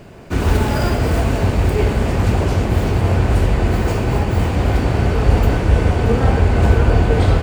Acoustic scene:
subway station